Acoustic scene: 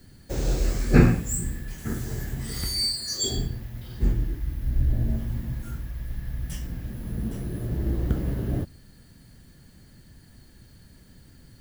elevator